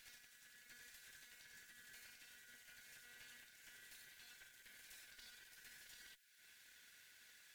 Lunar Lounge v1
sci-fi, sequence